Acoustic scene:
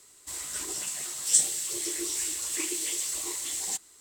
restroom